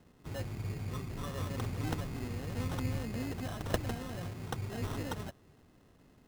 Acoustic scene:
car